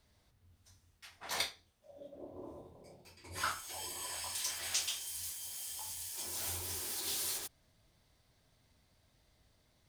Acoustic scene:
restroom